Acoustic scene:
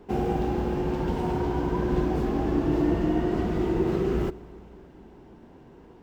subway